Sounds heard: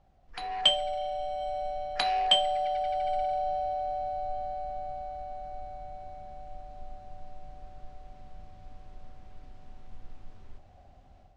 doorbell, door, domestic sounds and home sounds, alarm